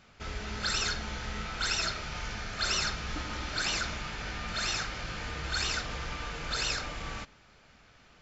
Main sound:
slide rail